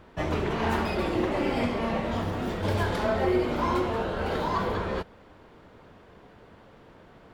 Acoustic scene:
cafe